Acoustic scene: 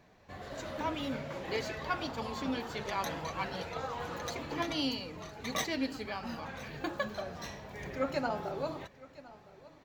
restaurant